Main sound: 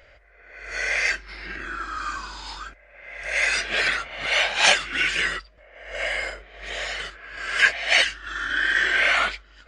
speech